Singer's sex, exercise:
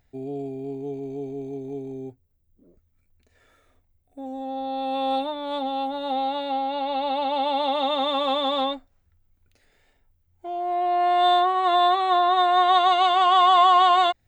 male, long tones